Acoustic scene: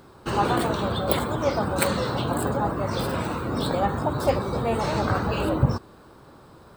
park